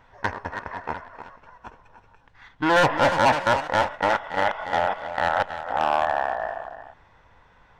moan8 ECHO LOW PITCH
low pitched moan of a woman that gives horror and erie effect, done in audiocity
low, moan, erie, woman, pitched, horror